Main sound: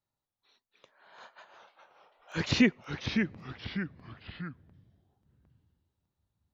sneeze